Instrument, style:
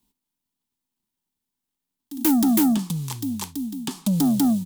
drum kit, neworleans